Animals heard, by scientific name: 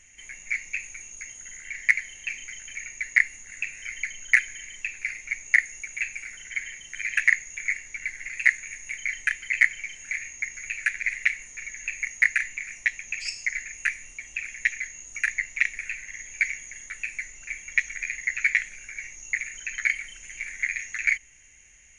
Dendropsophus minutus, Leptodactylus podicipinus, Pithecopus azureus